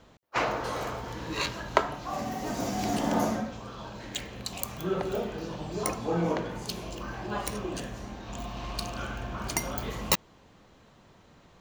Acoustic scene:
restaurant